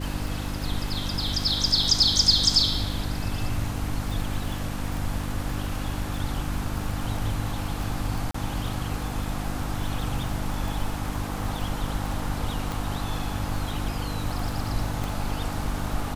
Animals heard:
Black-throated Blue Warbler, Blue Jay, Ovenbird, Red-breasted Nuthatch, Red-eyed Vireo